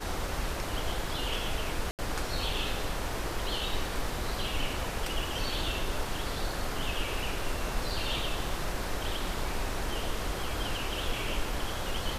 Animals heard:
Red-eyed Vireo